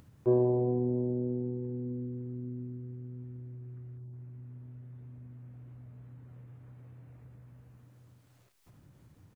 single string plucked medium-loud with finger, allowed to decay. this is string 7 of 23, pitch B2 (124 Hz).
acoustic, flickr, guzheng, kayageum, kayagum, koto, pluck, string, zheng, zither